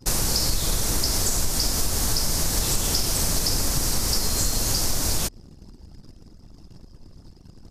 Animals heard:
Black-throated Green Warbler